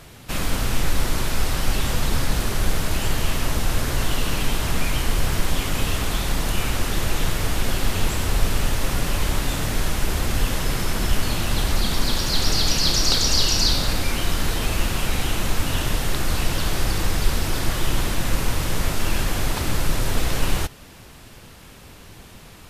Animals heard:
Black-throated Green Warbler, Ovenbird, Red-eyed Vireo, Scarlet Tanager